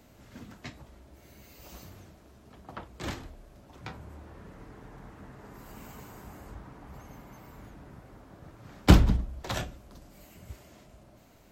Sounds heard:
window open close